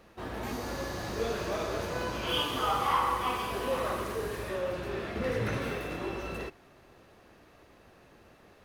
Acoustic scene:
subway station